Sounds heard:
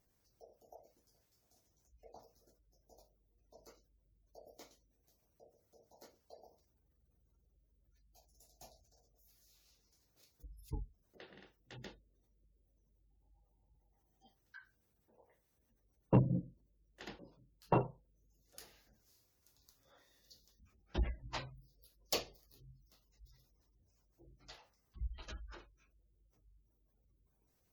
cutlery dishes, door open close, footsteps, keyboard typing, light switch